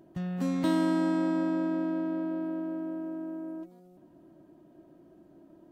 Samples of a (de)tuned guitar project.